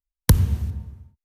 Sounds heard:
thump and thud